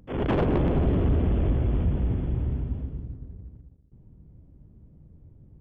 This is sound of Big Explosion.
It is created using "Draw Tool" and various effects in Audacity.
You can use this sound in any game where there is various explosive means. For example, mods for Doom.